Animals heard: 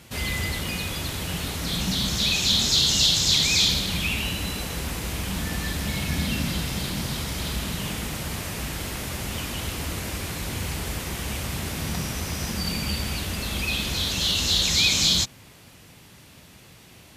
Black-throated Green Warbler, Hermit Thrush, Ovenbird, Red-eyed Vireo, Scarlet Tanager